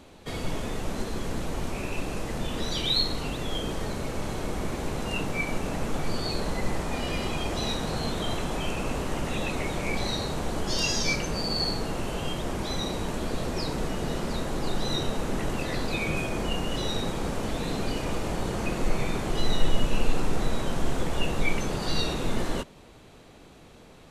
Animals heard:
Apapane, Hawaii Amakihi, Hawaiian Hawk, Iiwi